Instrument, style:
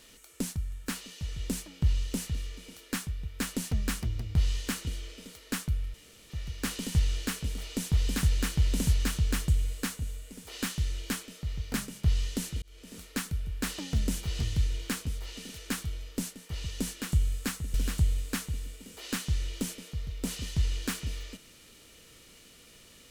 drum kit, afrobeat